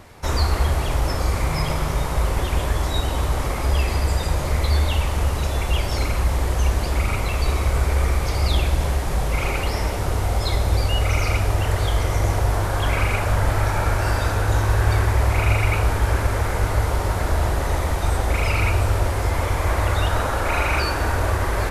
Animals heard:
Gray Catbird